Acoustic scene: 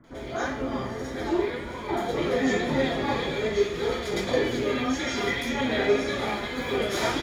crowded indoor